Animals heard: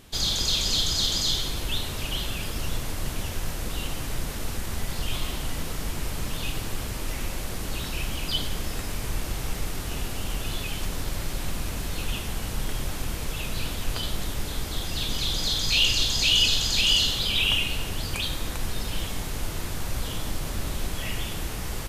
Great Crested Flycatcher, Ovenbird, Red-eyed Vireo